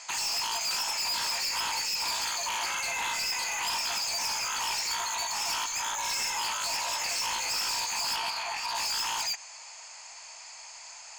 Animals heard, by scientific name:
Boana raniceps, Dendropsophus minutus, Elachistocleis matogrosso, Physalaemus albonotatus, Physalaemus nattereri, Scinax fuscovarius